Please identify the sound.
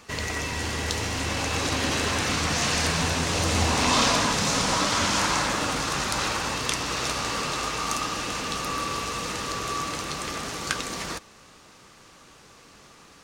Train Going Past In The Rain
I recorded rain with a train and eventually a car going past from my window with a Shure Super 55 (the only mic I have) so this recording is in mono until I get a stereo pair.
ambiance, ambient, car, field-recording, mono, nature, rain, sounds, train